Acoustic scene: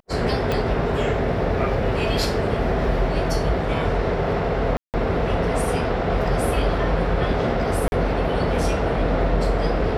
subway